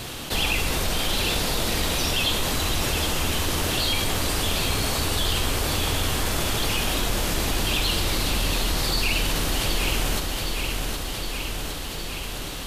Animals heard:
Eastern Wood pewee, Ovenbird, Red-eyed Vireo